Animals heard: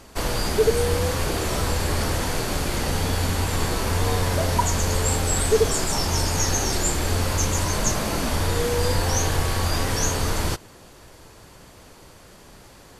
Andean Motmot, Chestnut-capped Brushfinch